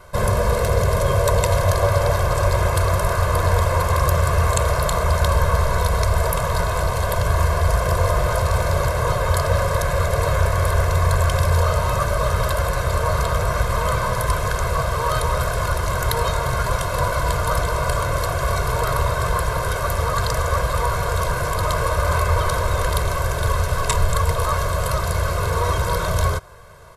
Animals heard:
Canada Goose, Red-winged Blackbird